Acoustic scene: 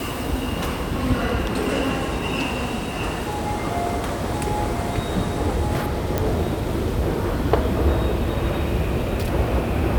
subway station